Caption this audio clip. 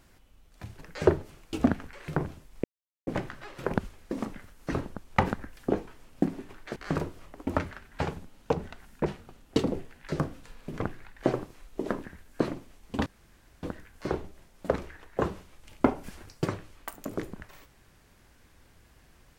Walking On A Wooden Floor
feet, floor, foot, footstep, footsteps, ground, shoes, step, stepping, steps, walk, walking, wood, wooden-floor